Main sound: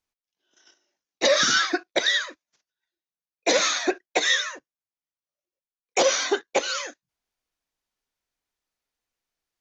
cough